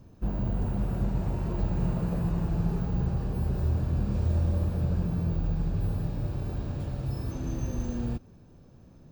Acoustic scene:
bus